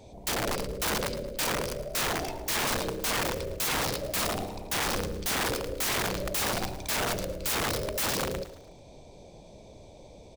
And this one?
Lakota senior dreams to the drum rhytm.